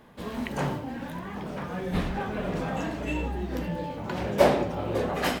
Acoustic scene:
crowded indoor